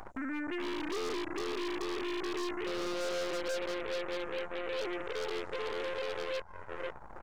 vocal harmony
exploring using my voice as an ambient pad sound.
harmony, vocal, pad, ambient